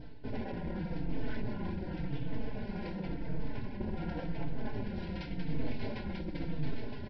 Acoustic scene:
bus